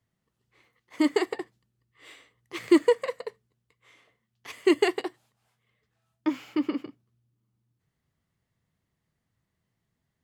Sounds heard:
giggle, laughter, human voice